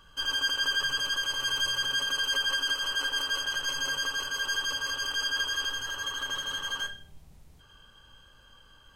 violin tremolo G5
violin, tremolo